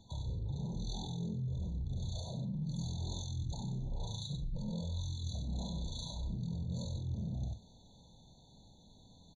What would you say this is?
Filthy Reese Resample
This is a bass made in sytrus that was notched and bandpassed. After that I recorded and resampled in harmor.
harmor, neuro, bandpass, reese, bass, resampled, notch, sytrus, fl-studio